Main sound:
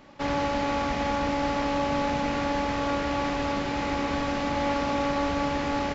fan